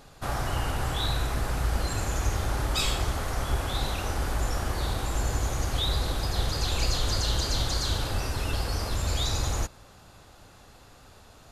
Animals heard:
Black-capped Chickadee, Eastern Towhee, Ovenbird, Yellow-bellied Sapsucker